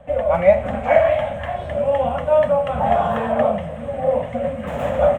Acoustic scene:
restaurant